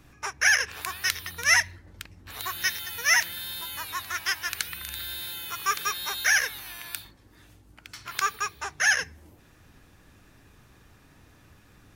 03 Furreal Friends Monkey
This is a recording of a Furreal Friends toy monkey. It was recorded at home using a Studio Projects C1.
furreal-friends, monkey, toy